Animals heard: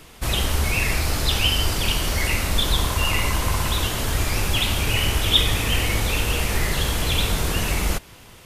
Black-headed Grosbeak, Hermit Warbler